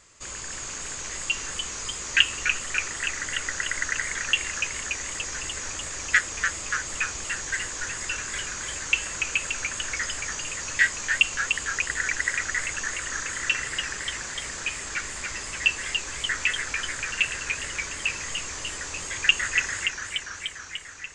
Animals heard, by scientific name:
Boana bischoffi, Sphaenorhynchus surdus